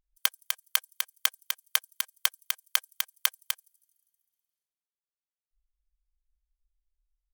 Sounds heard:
clock, mechanisms